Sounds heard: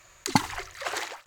water, splash and splatter, liquid